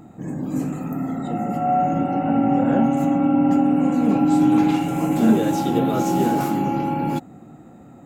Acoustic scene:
subway